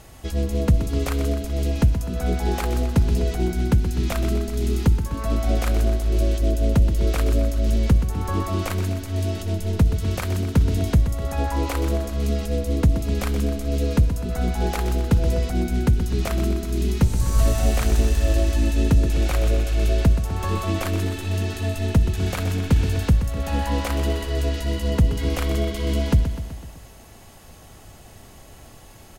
Future Chill Music
Genre: Future Chill
Been exploring different genres of music but it seems Future Chill is not my style.
background, future-chill, music